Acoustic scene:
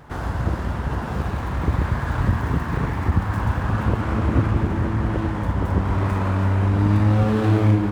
street